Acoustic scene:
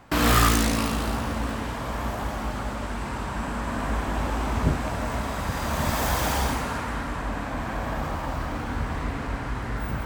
street